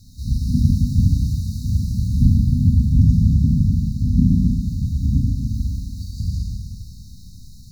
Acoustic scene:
residential area